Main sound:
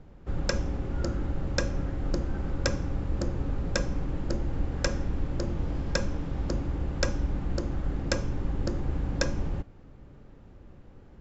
valve